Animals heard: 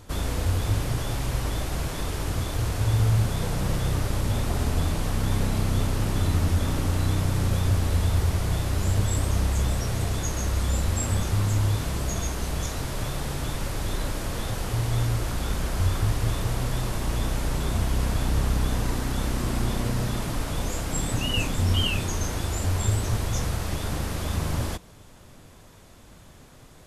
Black-chested Jay, Chestnut-capped Brushfinch